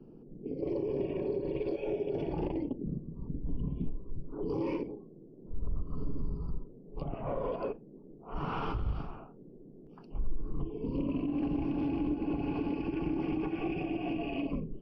Growling Monster 002
A growling monster sound effect created using my voice and extensive pitch shifting in Audacity. Can be used for monsters, dragons and demons.
Demon, Dragon, Growling, Growl, Monster, Animal, Creature